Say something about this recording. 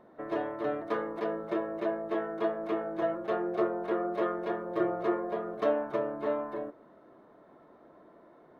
Dramyin Drive
The Dramyin is a classical Tibetan Instrument. This is small Dramyin Sequence written by me.
Classical, Acoustic, Dramyin